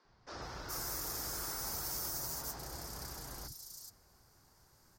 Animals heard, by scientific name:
Dimissalna dimissa